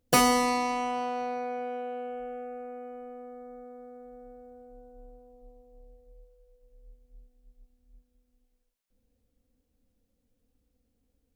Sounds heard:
keyboard (musical), musical instrument, music